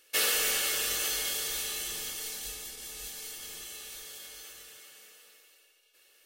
Zildjian Transitional Stamp Sizzle Ride Cymbal Bell Hit longer fade
Sampled off of a rare transitional stamp Zildjian sizzle cymbal with 6 rivets.
ludwig, pearl, percussion, drum, cymbal, yamaha, paiste, sabian, zildjian